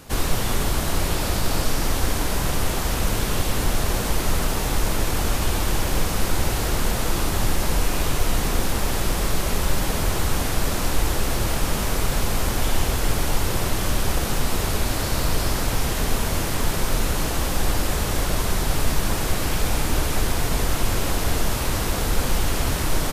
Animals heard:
Black-throated Blue Warbler